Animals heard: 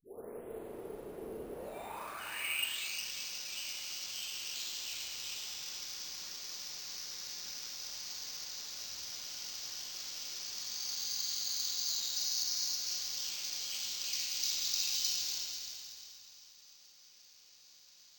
American Robin, Black-throated Blue Warbler, Ovenbird, Pine Warbler, Scarlet Tanager